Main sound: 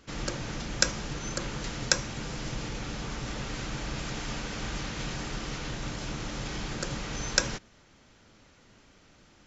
valve